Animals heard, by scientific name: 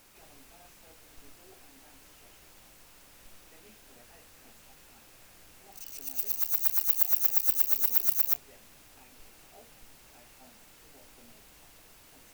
Parnassiana chelmos